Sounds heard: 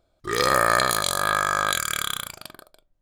burping and eructation